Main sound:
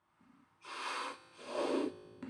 sniff